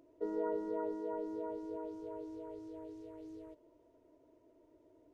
Pizzecato Aadd9 overtone wah
This is Pizzecato Aadd9 overtone with added wah effect
guitar, experiment, chord